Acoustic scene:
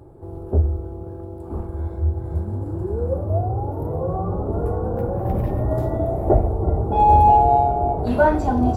bus